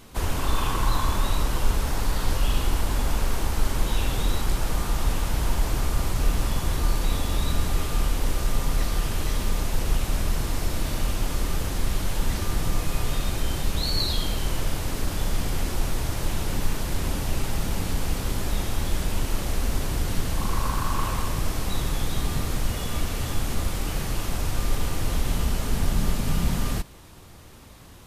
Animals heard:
Eastern Wood pewee, Hairy Woodpecker, Hermit Thrush, Red-eyed Vireo